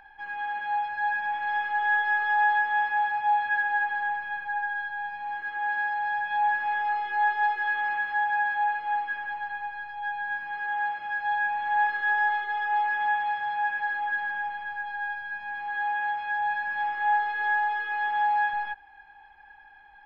simple drone sound, created by using Ableton's Operator plus some Granulator and effects.
It can be used as a subtle background noise to make your scene tenser or etc.
you get it
experiment with volume automation